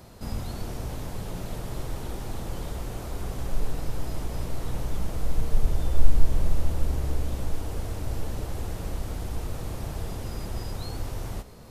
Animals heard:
Black-throated Green Warbler, Ovenbird